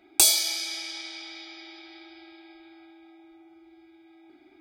CC17-ZAMThn-Bl~v04
A 1-shot sample taken of a 17-inch diameter Zildjian Medium Thin Crash cymbal, recorded with an MXL 603 close-mic and two Peavey electret condenser microphones in an XY pair. The cymbal has a hairline crack beneath the bell region, which mostly only affects the sound when the edge is crashed at high velocities. The files are all 200,000 samples in length, and crossfade-looped with the loop range [150,000...199,999]. Just enable looping, set the sample player's sustain parameter to 0% and use the decay and/or release parameter to fade the cymbal out to taste.
Notes for samples in this pack:
Playing style:
Bl = Bell Strike
Bw = Bow Strike
Ed = Edge Strike
1-shot, velocity, multisample, cymbal